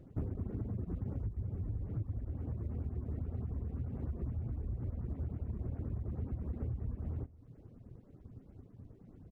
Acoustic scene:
car